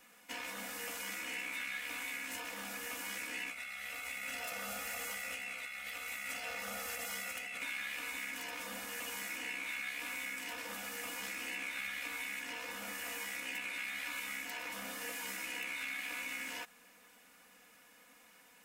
Concrete mixer Front
Concrete mixer, running outside, recorder with a Zoom H2n, Front
concrete, front, mixer, surround